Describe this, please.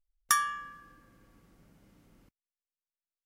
Megabottle - 22 - Audio - Audio 22
Various hits of a stainless steel drinking bottle half filled with water, some clumsier than others.
steel, hit, ring, ting, bottle